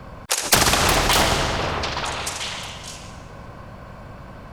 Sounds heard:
explosion